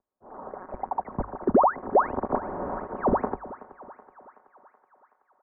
Attack Zound-172
Strange electronic interference from outer space. This sound was created using the Waldorf Attack VSTi within Cubase SX.
electronic, soundeffect